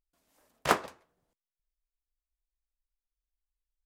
dropping books
class, intermediate, sound